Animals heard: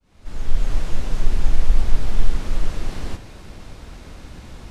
Black-and-white Warbler